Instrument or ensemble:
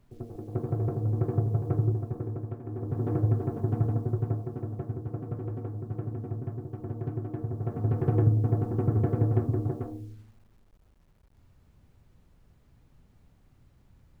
tom